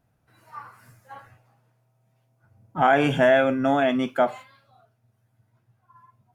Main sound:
cough